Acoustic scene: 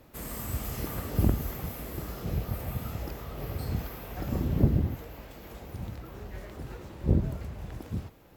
subway station